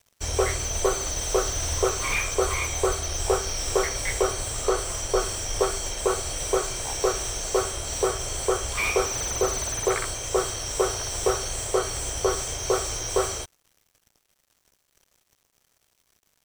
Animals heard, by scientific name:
Boana albomarginata, Boana faber, Dendropsophus elegans, Phyllomedusa distincta